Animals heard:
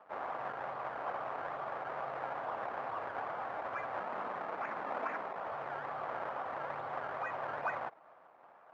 Blue Jay, Northern Cardinal, Red-winged Blackbird, Tufted Titmouse